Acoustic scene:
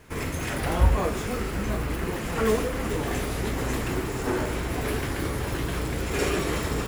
crowded indoor